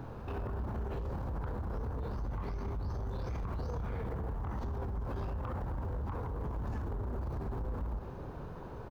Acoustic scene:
park